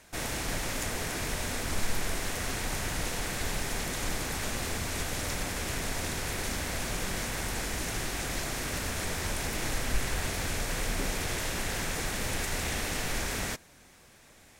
June 2018 shower, slowly ceasing
Summer rain slowly ceasing — as recorded from the window. Summertown, Oxford. June 2018
rain, window